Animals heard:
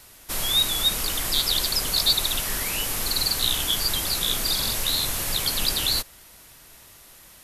Eurasian Skylark